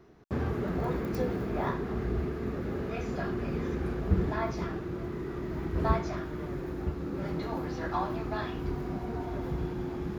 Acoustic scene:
subway